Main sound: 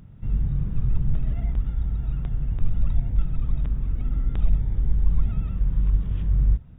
mosquito